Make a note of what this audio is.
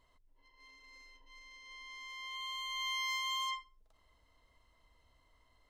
Violin - C6 - bad-dynamics
Part of the Good-sounds dataset of monophonic instrumental sounds.
instrument::violin
note::C
octave::6
midi note::72
good-sounds-id::3780
Intentionally played as an example of bad-dynamics
C6, good-sounds, multisample, neumann-U87, single-note, violin